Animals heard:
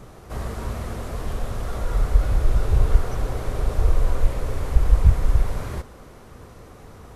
Canada Goose, Downy Woodpecker